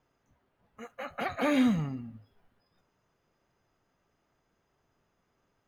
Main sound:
throat clearing